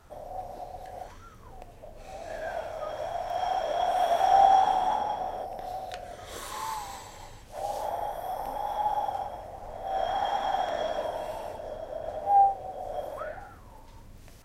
Vent polaire
Polar wind sound made with mouth blowing into hollow objects.
Polar, mouth, blowing, wind